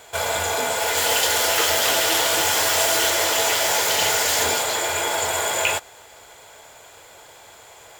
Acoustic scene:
restroom